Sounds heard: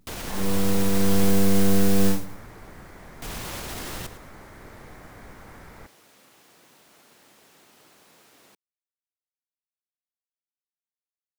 bowed string instrument, musical instrument, music